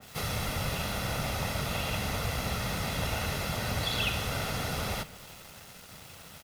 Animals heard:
Red-eyed Vireo